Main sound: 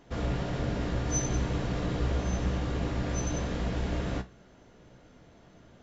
fan